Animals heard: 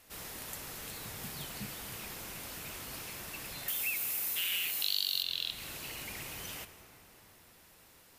Yellow-breasted Apalis